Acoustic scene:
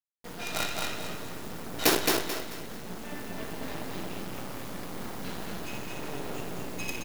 restaurant